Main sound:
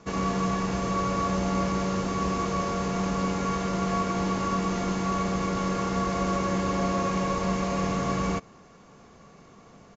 pump